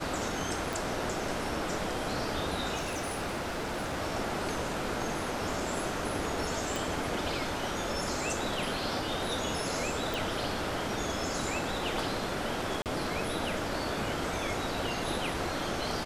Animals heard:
Cabanis's Wren